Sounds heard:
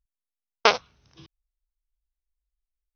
fart